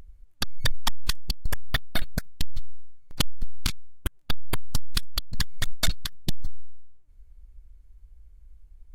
banging light bulb against the mike
Banging a broken light bulb against my microphone.
hit, broken, light, microphone, bulb, bang, loud